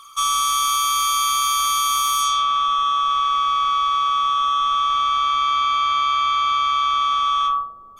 Arp 2600 high freq pad